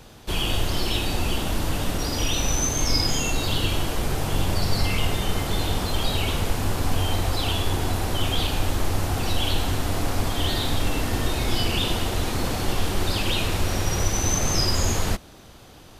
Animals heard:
Black-throated Green Warbler, Hermit Thrush, Red-eyed Vireo